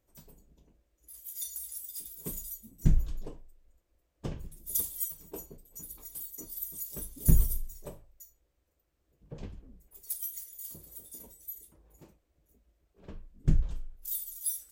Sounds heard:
door open close, keychain